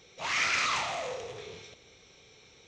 Male Scream
Screaming
Origin Sound
creepy, horror, human, male, man, scream, screaming, shout, voice, yell, yelling